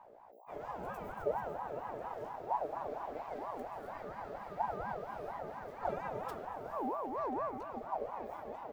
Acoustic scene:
park